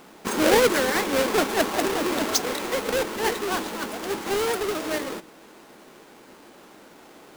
AMB S Dog-Park Busy 005
I recorded a busy dog park in Los Angeles from several different angles. Lots of dogs playing and barking. Lots of owners calling out, etc.
Recorded with: Sound Devices 702t, Beyer Dynamic MC930 mics
ambiance, barking, city, dog-park, dogs, people, pets, playing, walla